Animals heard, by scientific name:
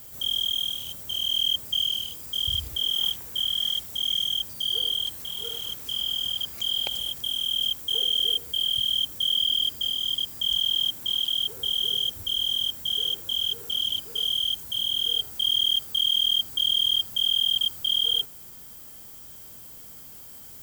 Oecanthus pellucens